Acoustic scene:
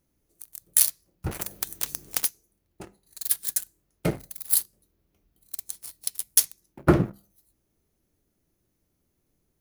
kitchen